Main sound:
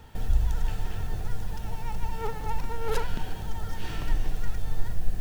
mosquito